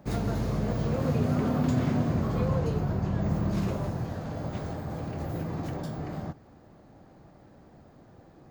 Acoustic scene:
bus